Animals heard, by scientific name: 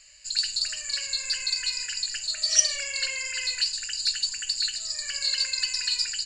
Dendropsophus minutus, Dendropsophus nanus, Leptodactylus podicipinus, Physalaemus albonotatus